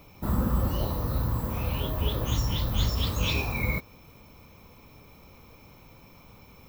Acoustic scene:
park